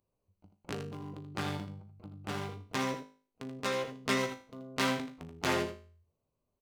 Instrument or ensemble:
acoustic guitar